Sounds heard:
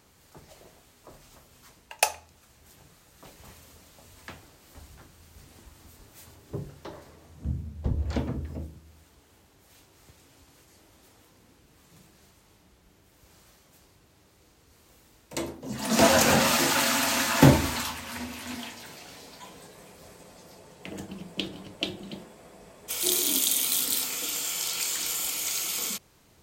door open close, footsteps, light switch, running water, toilet flushing